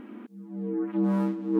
MS - Neuro 009
my own bass samples!
neuro, bass, dubstep, dnb, bassline